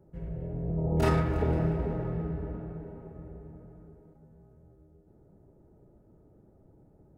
Metal and oxide texture.
texture of metal.